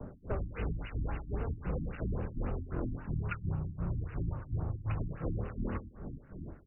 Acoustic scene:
bus